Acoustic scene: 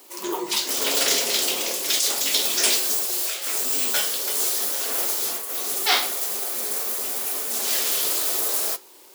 restroom